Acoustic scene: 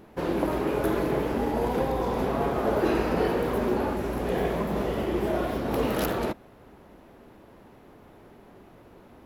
subway station